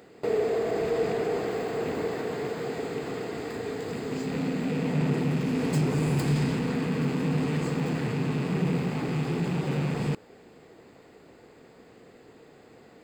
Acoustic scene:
subway